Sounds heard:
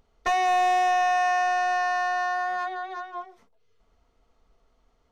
wind instrument and woodwind instrument, musical instrument, music